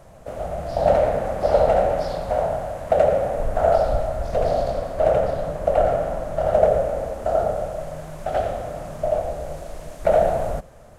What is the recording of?
Under a bridge on the A20 autobahn near Neubrandenburg in Mecklenburg-Vorpommern (Mecklenburg-Western Pomerania). You hear cars passing by, heard as bumping sounds. Swallows are audible, who build their nests on the abutments. Recorded with an Olympus LS-11.